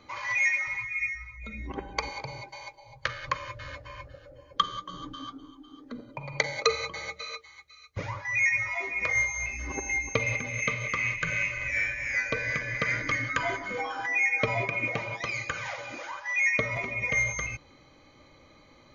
kalimba home made with some delay
instrument, ambient, kalimba, home, delay, made